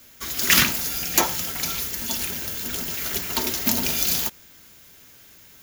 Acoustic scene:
kitchen